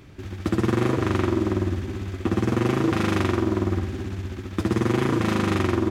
Moottoripyörä, vanha, lämmittely, kaasutus / An old motorbike, warm-up, revving, Norton, a four-stroke racer
Moottoripyörä Norton, lämmitystä paikalla, kevyttä kaasuttelua, 4-tahtinen kilpamoottoripyörä.
Paikka/Place: Suomi / Finland / Vantaa
Aika/Date: 1976
Field-Recording, Finland, Finnish-Broadcasting-Company, Moottoriurheilu, Motorbikes, Motorcycling, Motorsports, Soundfx, Suomi, Tehosteet, Yle, Yleisradio